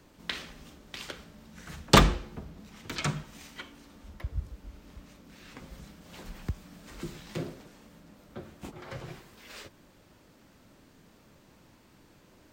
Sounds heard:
door open close, footsteps, window open close